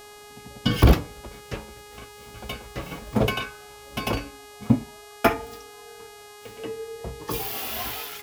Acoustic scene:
kitchen